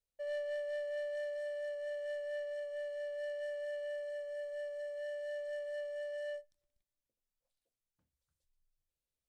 long tone vibrato pan pipe D2
d2, pan